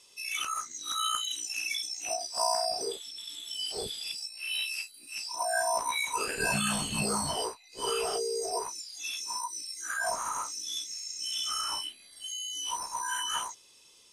mini-glitch3
alien, annoying, computer, damage, data, digital, error, experimental, file, futuristic, glitch, laboratory, noise, noise-channel, noise-modulation, processed, random, sci-fi, sound-design